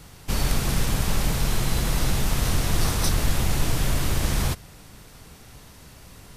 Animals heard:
Black-throated Green Warbler